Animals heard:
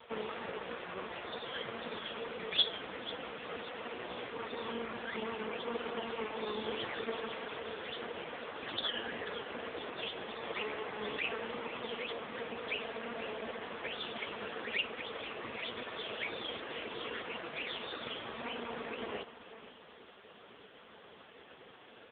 Hawaii Amakihi